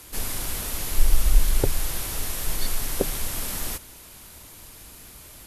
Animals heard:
Hawaii Amakihi